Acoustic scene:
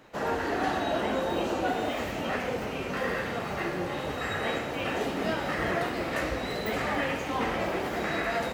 subway station